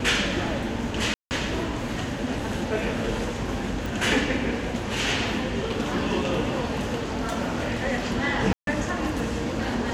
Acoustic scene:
crowded indoor